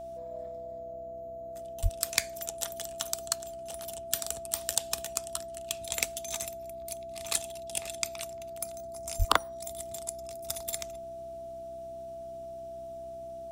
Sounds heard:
bell ringing, keychain